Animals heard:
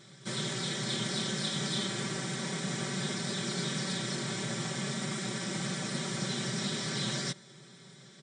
Ovenbird